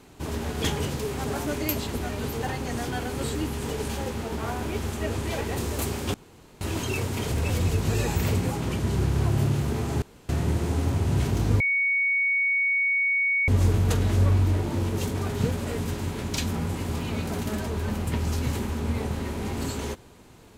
busTrip Omsk st70thAnniversaryOktyabrya 20120212
Trip in the bus (route #14).
Russian talk.
Low-pass filter on 77Hz
Omsk city, West Siberia, Russia.
st. 70 October (ул. 70-летия Октября)
2012-02-12
bus-stop, town, Siberia, West-Siberia, Russia, noise, bus, russian-talk, Omsk, talk, passenger, people, urban, 2012, transport, city, trip